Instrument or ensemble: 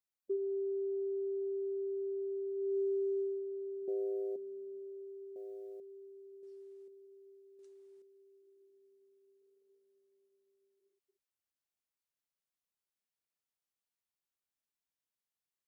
vibraphone